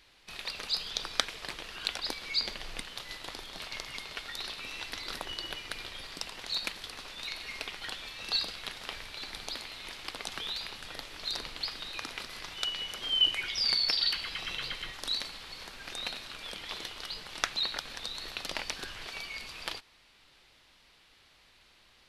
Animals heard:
Apapane, Iiwi